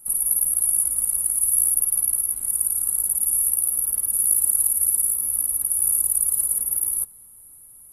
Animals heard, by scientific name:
Tettigonia viridissima